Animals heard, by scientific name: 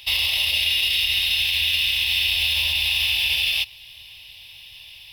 Diceroprocta grossa